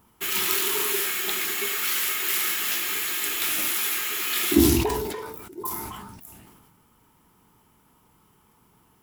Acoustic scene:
restroom